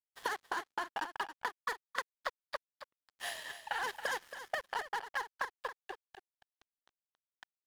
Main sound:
laughter